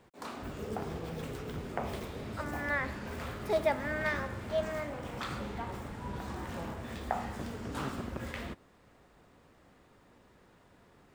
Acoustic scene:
subway station